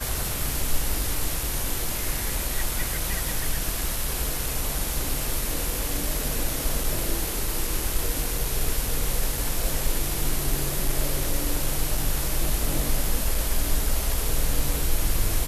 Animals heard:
Erckel's Francolin